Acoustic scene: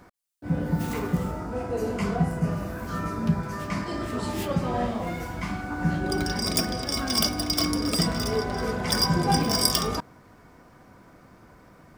cafe